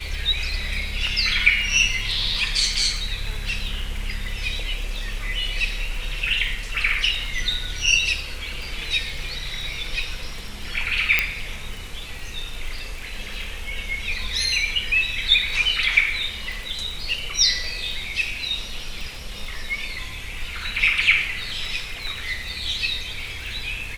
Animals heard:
Apapane, Hawaii Amakihi, Iiwi, Omao, Red-billed Leiothrix